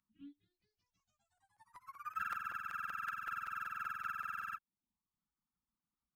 Flying Car - Full Start Fly
AUDACITY
For left channel:
- Cut silence before (0.000s to 0.046s), middle (0.096 to 0.228), and after (0.301 to 0.449) sound
- Cut middle part 0.130 to 0.600
- Effect→Change Speed
Speed Multiplier: 0.800
Percent Change: –20.000
- Effect→Equalization
(18 dB; 20 Hz)
(18 dB; 800 Hz)
(–18 dB; 2000 Hz
(–26 dB; 11 000 Hz)
- Effect→Change Speed
Speed Multiplier: 1.700
Percent Change: 70.0000
- Effect→Repeat…
Number of repeats add: 70 (20 for start fly, 50 for fly)
Select repeats 0 to 20 (0.000s - 1.015s)
- Effect→Sliding Time Scale/Pitch Shift
Initial Temp Change: -50%
Final Tempo Change: 0%
Initial Pitch Shift: –50%
Final Pitch Shift: 0%
- Effect→Sliding Time Scale/Pitch Shift
Initial Temp Change: –50%
Final Tempo Change: 0%
Initial Pitch Shift: –50%
Final Pitch Shift: 0%
- Effect→Sliding Time Scale/Pitch Shift
Initial Temp Change: -50%
Final Tempo Change: 0%
Initial Pitch Shift: –50%
Final Pitch Shift: 0%
For right channel:
- Tracks→Add New→Mono Track
- Copy left track and paste at 0.010 s
animation, flying-car, hanna-barbara, jetsons, xe-bay